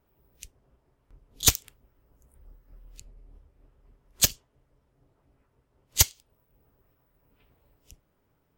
Lighter Flicks
Flicking a lighter.